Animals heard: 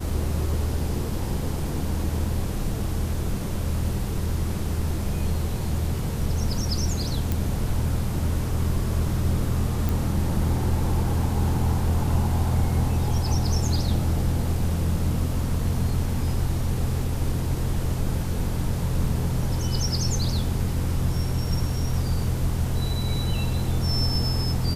Black-throated Green Warbler, Dark-eyed Junco, Hermit Thrush, Magnolia Warbler, White-throated Sparrow